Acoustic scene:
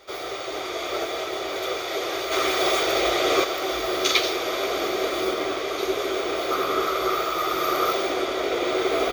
bus